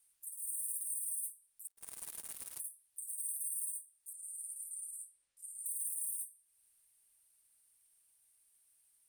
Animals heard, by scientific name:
Calliphona koenigi